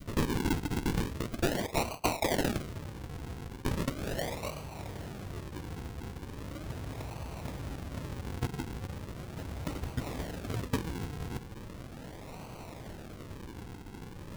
SonicSnaps-IDES-FR-toytruck
A plastic toy truck is rolled on the ground and on a wooden children's climbing frame.
France, IDES, Paris, toy, truck